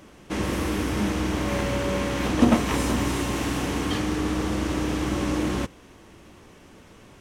construction backhoe digging up street shovel pavement chunks into dump truck4 Montreal, Canada
backhoe, chunks, construction, digging, into, pavement, shovel, street, up